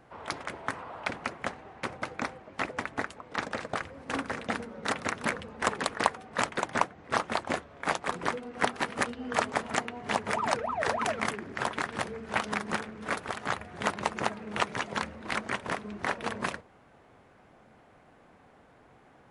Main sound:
clapping